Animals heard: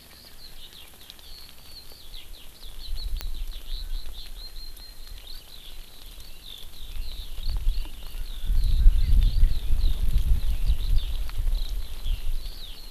Erckel's Francolin, Eurasian Skylark